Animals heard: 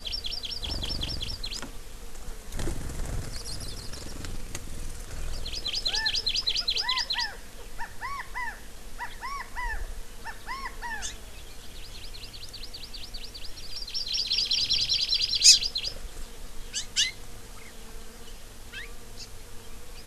California Quail, Hawaii Amakihi, House Finch